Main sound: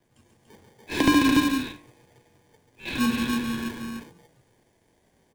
sniff